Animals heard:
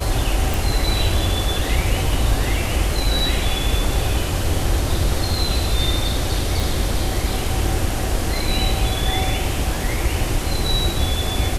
Black-capped Chickadee, Northern Cardinal